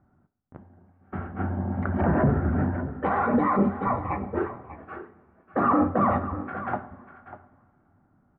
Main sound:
cough